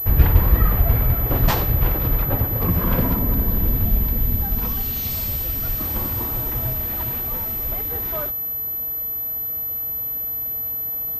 Disney's Big Thunder Mountain Railroad, A
An on-ride recording of Disney's "Big Thunder Mountain Railroad" ride at Disney's "Magic Kingdom". I have cut out all the segments of the ride that had sound designed elements (e.g. bats squeaking in the cave, sounds of goats, and sounds of mining operations etc.). What's left are the mechanical sounds and reactions of the people on the ride.
An example of how you might credit is by putting this in the description/credits:
The sound was recorded using a "H1 Zoom recorder" on 7th August 2017.
big, coaster, disney, mountain, railroad, ride, roller, rollercoaster, thunder